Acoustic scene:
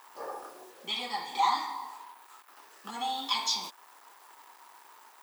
elevator